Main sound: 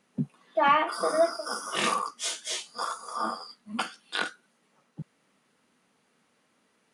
throat clearing